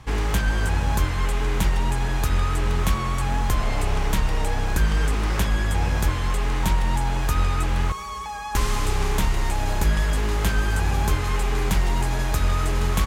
Free Weird Dark Spooky Music
loop, techno, atmosphere, ambient, haunted, loud, loops, spooky, club, rave, dark, trance, house, dance, sound, electronic, electro, music